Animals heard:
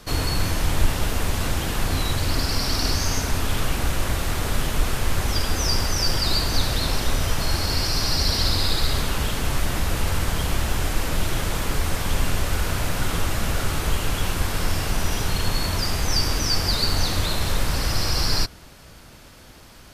Black-throated Blue Warbler, Black-throated Green Warbler, Louisiana Waterthrush, Pine Warbler, Red-eyed Vireo